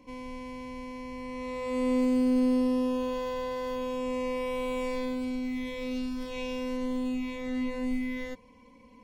Buzzes made using an electric toothbrush.
buzz, electric, vibrate, whir, toothbrush